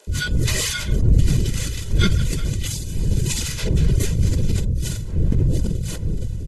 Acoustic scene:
kitchen